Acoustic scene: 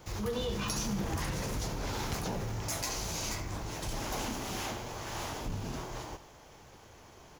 elevator